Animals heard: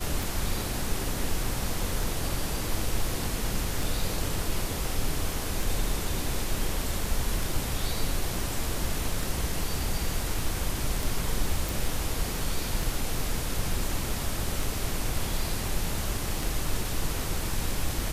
Black-throated Green Warbler, Hermit Thrush